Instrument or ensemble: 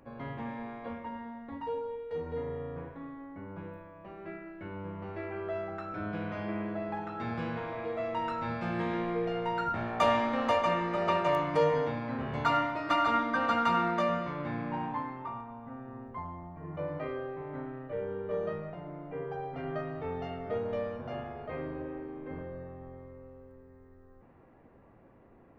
solo piano